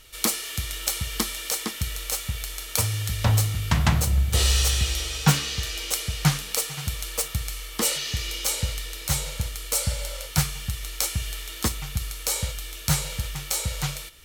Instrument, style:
drum kit, latin